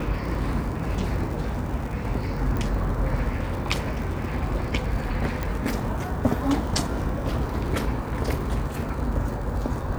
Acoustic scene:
park